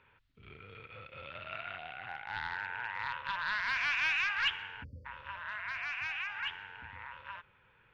Grudge Movie Croak Sound Interpretation
The sound was created using my own voice drawing in air while croaking.
It was recorded using Mixcraft 6 and a Samson Q1U microphone. The only effects used were a delay set to long repeat, a touch of reverb while mixing and some compression while recording. But the sound is my voice, in fact all the sounds I upload here are self made. :o)